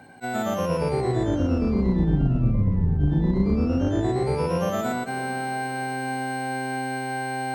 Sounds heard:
organ, keyboard (musical), musical instrument, music